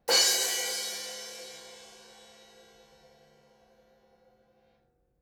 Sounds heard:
crash cymbal, cymbal, percussion, musical instrument, music